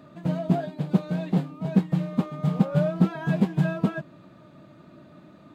Berber Music Dessert South Marokko
A piece from a Berber tribe of South Marokko. It tells a sad story about a bride who has to go in another village and leave her family to marry.
Atmosphere, Country, Marokko, Public, Travel